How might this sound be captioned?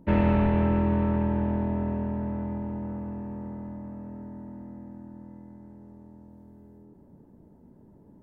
Several octaves of the E note played on a piano at once with some added effects. Created with Soundtrap.